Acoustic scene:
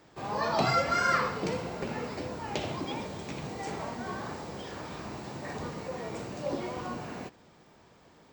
park